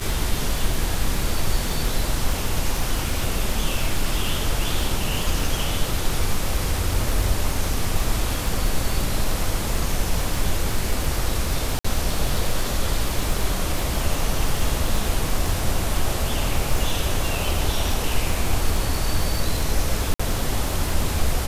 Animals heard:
Black-throated Green Warbler, Scarlet Tanager